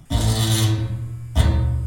loud n short - loud n short
Electric shaver, metal bar, bass string and metal tank.
shaver, motor, electric, Repeating, metal, metallic, processing, tank, engine